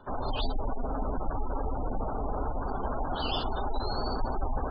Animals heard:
Eastern Wood pewee, Red-eyed Vireo, Scarlet Tanager